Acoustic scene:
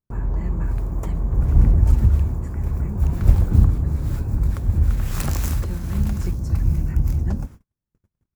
car